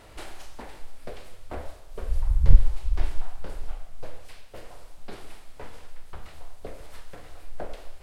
Walking up stairs
Walking up the stairs of a student apartment block, fairly quickly but not running. Bournemouth, UK
apartment, fast, quick, stairs, up, walk, walking